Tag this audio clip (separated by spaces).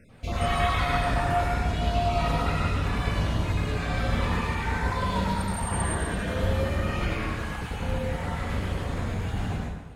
footsteps cars